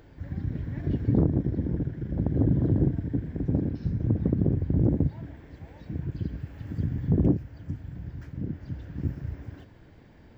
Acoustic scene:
residential area